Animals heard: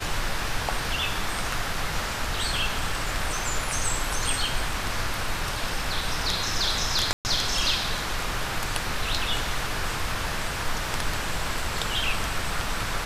Blackburnian Warbler, Ovenbird, Red-eyed Vireo, Unknown